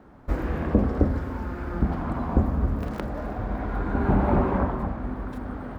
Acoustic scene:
street